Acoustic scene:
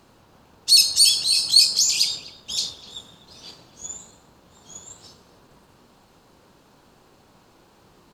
park